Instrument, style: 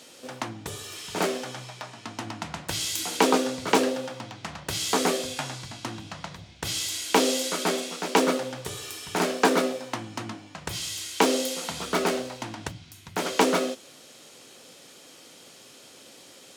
drum kit, rock